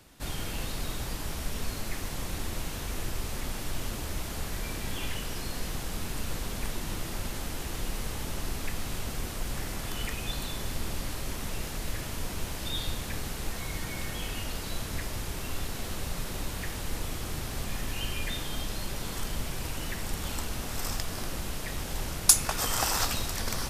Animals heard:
Blue-headed Vireo, Hermit Thrush